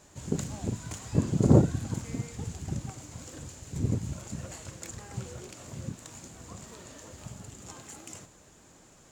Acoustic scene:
park